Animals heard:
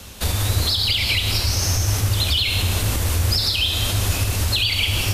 Black-throated Green Warbler, Eastern Wood pewee, Red-eyed Vireo